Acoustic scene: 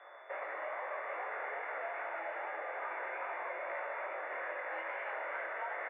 subway station